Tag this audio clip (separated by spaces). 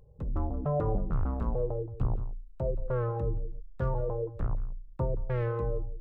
90-bpm techno